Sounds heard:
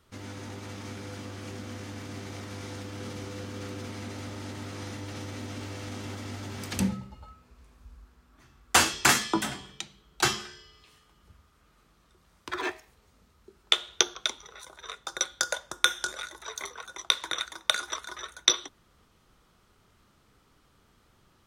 coffee machine, cutlery dishes